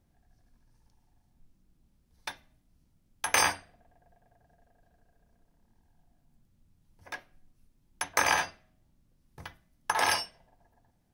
Individually putting a fork, spoon and knife onto the counter. Can you hear when they switch?